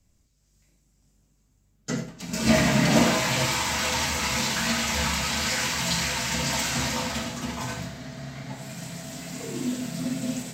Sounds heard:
running water, toilet flushing